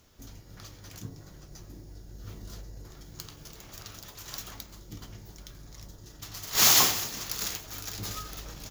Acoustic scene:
elevator